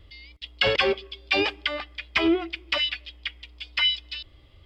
Funk guitar in E 1 bar 114b
Funky guitar loop 114bpm